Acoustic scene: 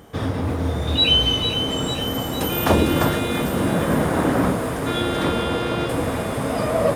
bus